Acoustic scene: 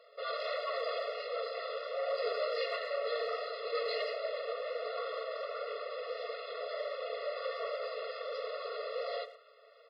cafe